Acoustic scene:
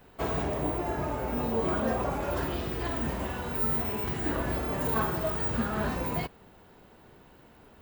cafe